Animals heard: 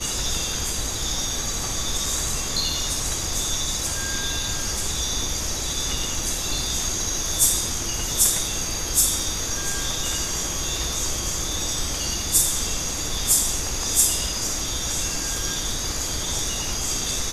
Amazonian Pygmy-Owl, Bartlett's Tinamou